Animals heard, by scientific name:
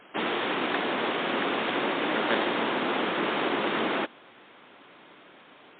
Dociostaurus jagoi